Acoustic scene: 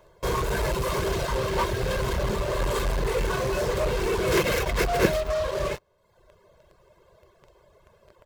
restaurant